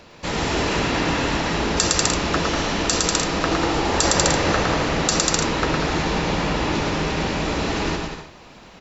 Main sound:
valve